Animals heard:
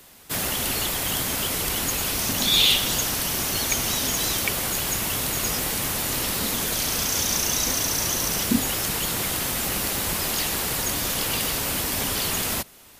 Mouse-colored Penduline-Tit, Slate-colored Boubou